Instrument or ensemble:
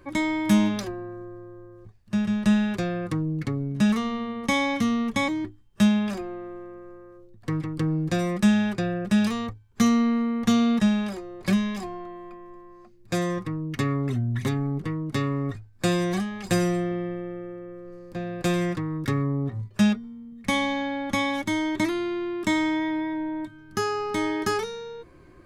acoustic guitar